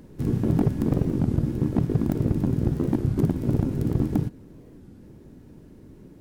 helicopter blade
A helicopter spinning its blade. This is actually just a small rope being spun modified to be deeper and louder.
helicopter, spin, whir